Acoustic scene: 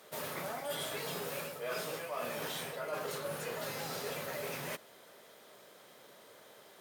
restaurant